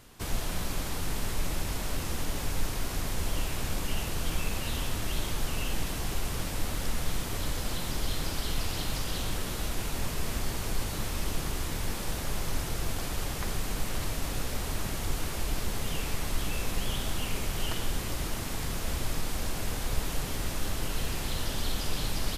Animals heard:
Black-throated Green Warbler, Ovenbird, Scarlet Tanager